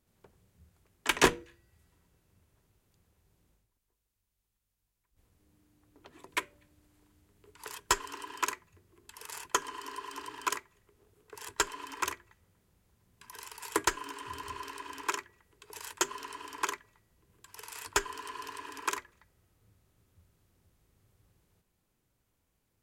Puhelin, numeron valinta, lankapuhelin, pöytäpuhelin / An old landline telephone, dialing, receiver, pick up, hang up, analogic, various versions, 1950s
Vanha 1950-luvun malli. Luuri ylös, valitaan numero valintalevystä pyörittämällä, luuri alas. Erilaisia.
Paikka/Place: Suomi / Finland / Helsinki
Aika/Date: 08.12.1982